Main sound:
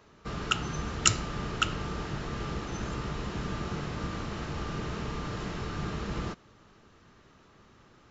valve